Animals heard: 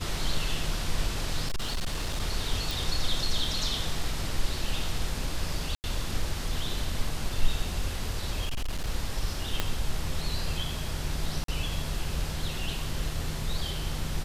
Ovenbird, Red-eyed Vireo